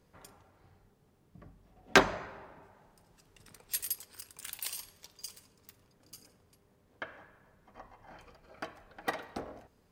Abbey Walk 1
Up and down creaking stairs and struggling to open an old wooden door with large, carved keys. Lots of natural acoustics and creaks.
Noirlac-Abbey, footsteps